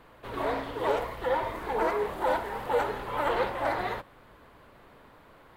Recording of sea lions at pier 39 in San Francisco. Binaural recording. Soundman OKM II Studio microphones into a Sony minidisc recorder.
Sea, lions, 39, pier, Field-Recording, San, binaural, Francisco